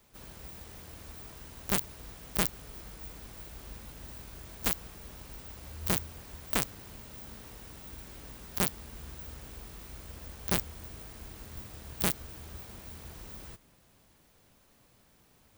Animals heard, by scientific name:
Poecilimon veluchianus